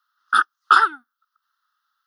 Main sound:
throat clearing